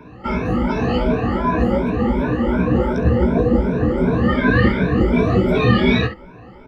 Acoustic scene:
subway station